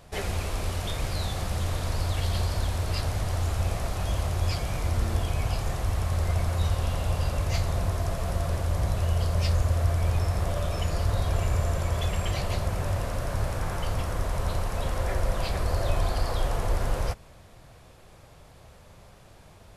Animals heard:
Common Yellowthroat, Red-winged Blackbird, Song Sparrow